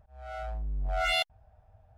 A strange digital tearing noise with some bass in there too. Weird glitchy fun from my Nord Modular.